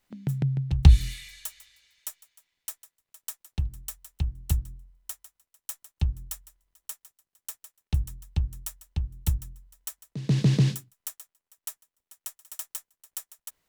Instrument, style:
drum kit, hiphop